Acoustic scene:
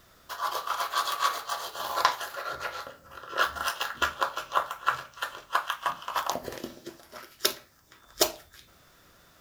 restroom